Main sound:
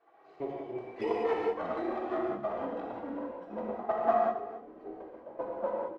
laughter